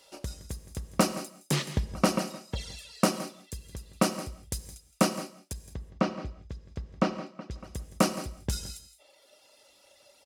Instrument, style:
drum kit, rock